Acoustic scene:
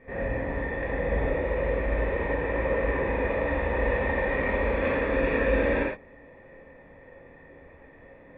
residential area